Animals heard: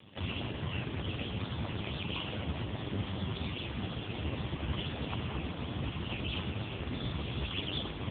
Chestnut-sided Warbler, Red-eyed Vireo